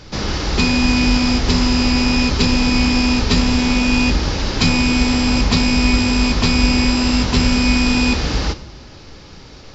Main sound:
slide rail